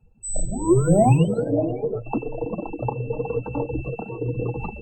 ninebot z10 electric wheel startup JRF contact RXed
Ninebot Z10 electric wheel recorded with Jezz Ryley French stereo contact mics + art audio dual active dbox + sound devices mixpre6
wheel, drive, spinning, EUC, electric, motor, science, future, contact-microphone